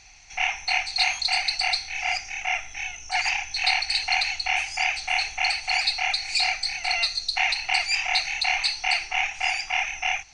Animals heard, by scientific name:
Boana raniceps, Dendropsophus minutus, Dendropsophus nanus